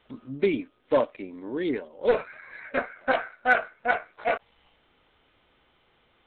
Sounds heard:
male speech and man speaking, speech, human voice